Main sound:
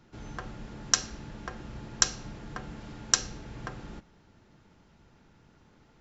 valve